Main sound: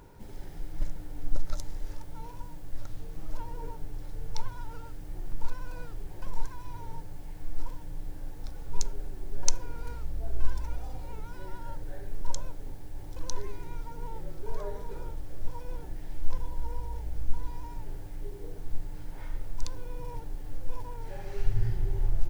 mosquito